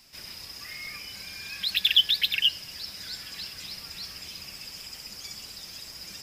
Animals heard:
Common Bulbul